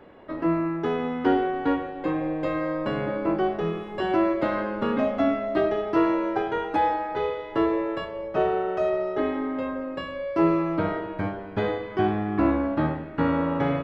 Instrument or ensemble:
solo piano